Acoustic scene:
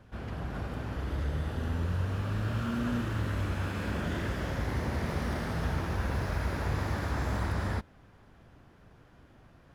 street